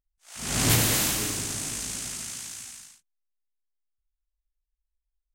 Electro Hit 01
I made this sound with Sound Forge Audition Studio and Reaper. This is one of four sounds which you can use as Lightning Spell or anything with electricity in your game.
electric, impact, mage, spell